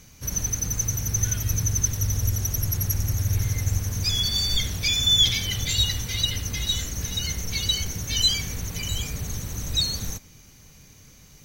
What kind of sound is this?
crickets chirping (with birds and other bugs)
This is a part two to the first version I made. This one has a lot more going on but sounds really awesome! Can't wait to see how you guys use this in your projects.
ambiance, ambience, ambient, birds, bug, bugs, chirp, chirping, cricket, crickets, evening, field-recording, forest, general-noise, insect, insects, nature, night, seagull, summer